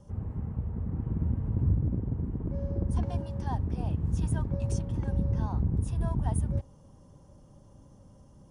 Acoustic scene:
car